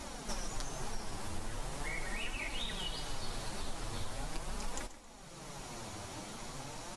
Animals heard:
Brown Creeper, Ovenbird, Swainson's Thrush